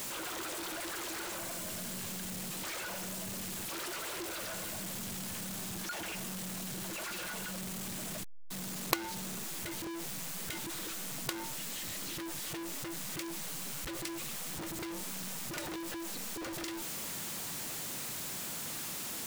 Recorded two can / tins with beer